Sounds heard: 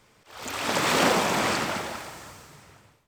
waves and surf, ocean, water